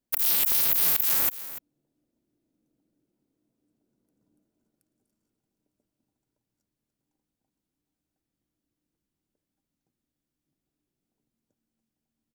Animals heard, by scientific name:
Pycnogaster jugicola